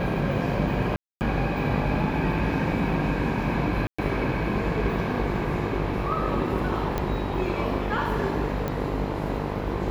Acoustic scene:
subway station